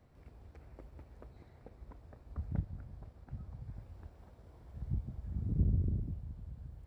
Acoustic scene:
residential area